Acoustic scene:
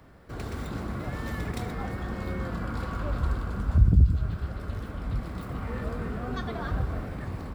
park